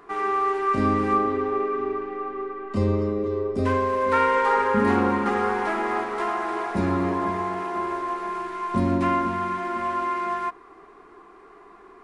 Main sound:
trumpet